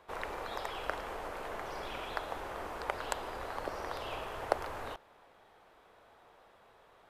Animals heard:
Black-throated Green Warbler, Red-eyed Vireo